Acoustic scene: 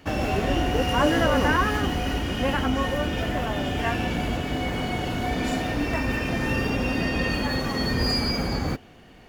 subway station